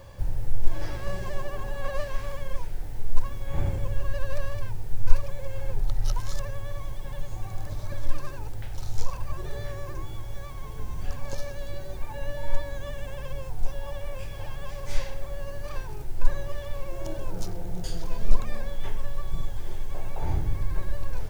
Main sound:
mosquito